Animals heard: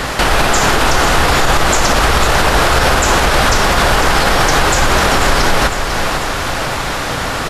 Yellow Warbler